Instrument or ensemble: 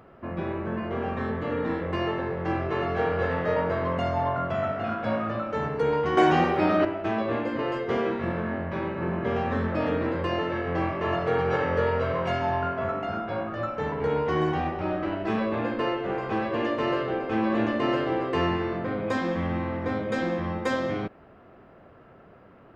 solo piano